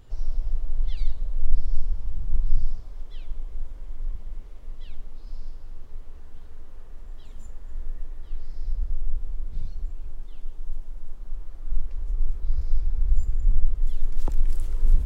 I recorded swallows flying over a creek. You can hear the occasional car pass in the background and a little bit of wind rustling the microphone
nature, wind, summer, field-recording, birds, california, ambiance, swallows